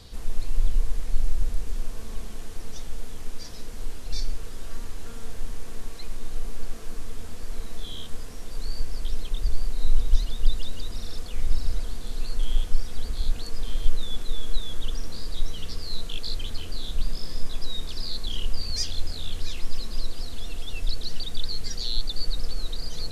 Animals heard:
Eurasian Skylark, Hawaii Amakihi